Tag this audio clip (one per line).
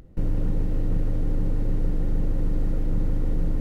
van
motor
bus
running
engine
car